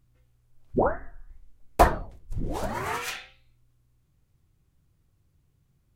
A stereo recording of a 4' x 4' piece of sheet metal being shook around.
Stereo Matched Oktava MC-012 Cardioid Capsule XY Array.